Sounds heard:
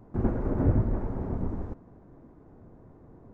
thunder, thunderstorm